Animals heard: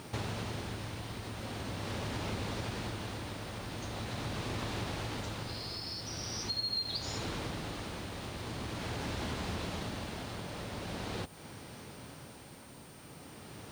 Black-throated Green Warbler